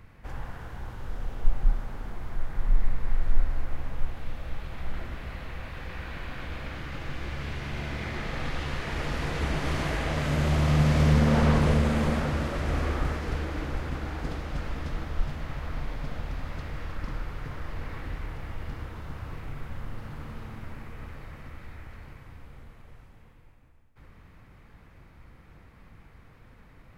road and cars
one car pass the road at the night
recording in Turkey/Ankara/Umitköy 2008 /
baran gulesen